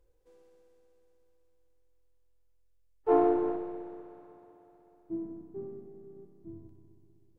ambienta-soundtrack memorymoon magicair-whawheel live
a mellow piece synthesized with memorymoon, played live (with some touches of modulation wheel) for the 'ambienta' soundtrack.
synth, chill-out, lead, abstract, soundesign, chill, sad, cinematic, synthesizer, relaxing, mellow, chillout, relax, scoring